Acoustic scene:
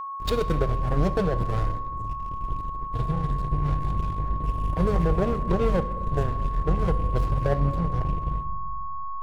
car